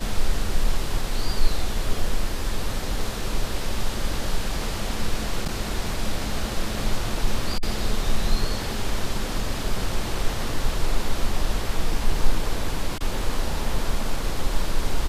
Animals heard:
Eastern Wood pewee